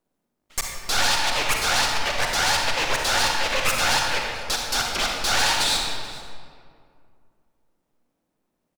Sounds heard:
scratching (performance technique), musical instrument, music